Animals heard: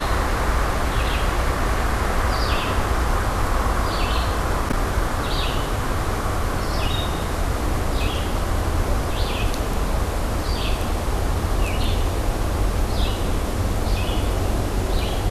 Red-eyed Vireo